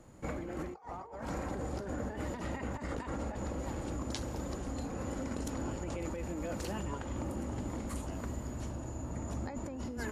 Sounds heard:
dog, domestic animals and pets, animal